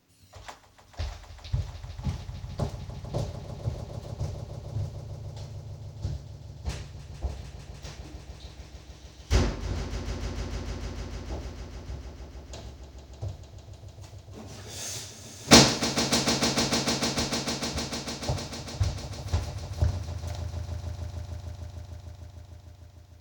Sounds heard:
footsteps, window open close